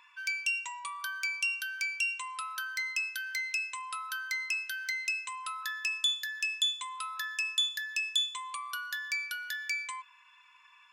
Music Box Playing Prelude in C
classical, musicbox, box, antique, jingle, musical, music-box, melancholic, mechanism, music, wind-up, sound-museum, musical-box, old, mechanical, mechanical-instrument, historical, hand-operated, melancholy, instrumental, metallic